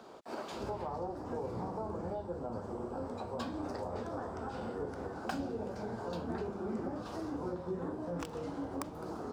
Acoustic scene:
crowded indoor